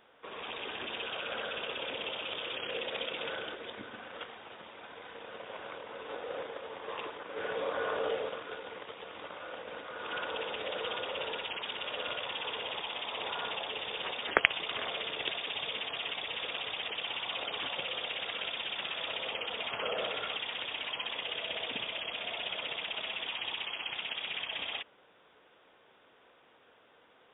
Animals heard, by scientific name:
Tettigonia cantans